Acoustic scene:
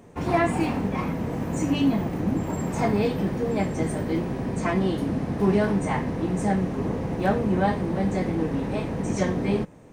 bus